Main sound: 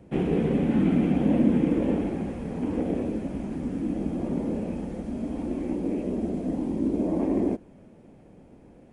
airplane